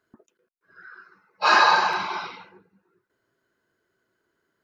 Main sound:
sigh